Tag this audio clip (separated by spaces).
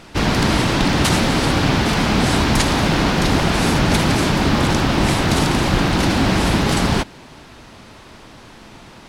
field-recording steps waterfall river